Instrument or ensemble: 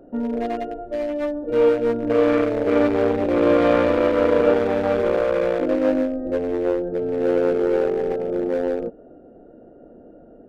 wind octet